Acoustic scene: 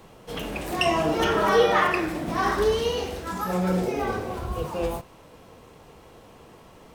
elevator